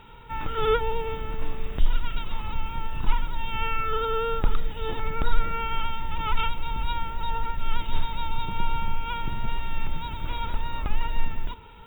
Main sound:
mosquito